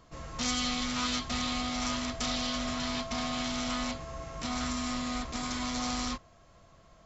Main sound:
slide rail